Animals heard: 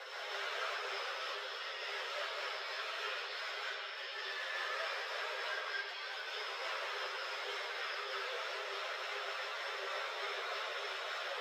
Mariqua Sunbird